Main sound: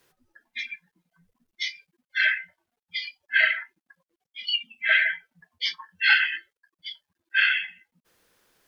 sniff